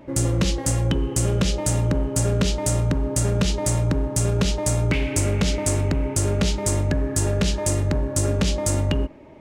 "Electronic Harp" music track
loop, rave, club, drum, techno, kick, sound, percussion-loop, bass, effect, beat, lead, ableton-live, pan, dance, house, music, ambient, electro, trance, synth, electronic